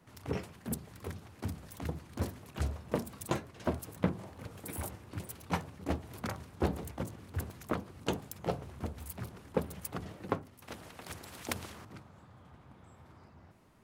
Running On Boardwalk
recorded on a Sony PCM D50
xy pattern